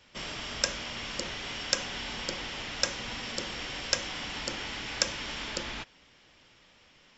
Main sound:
valve